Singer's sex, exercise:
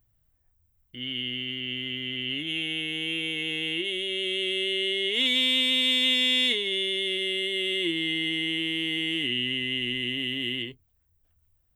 male, arpeggios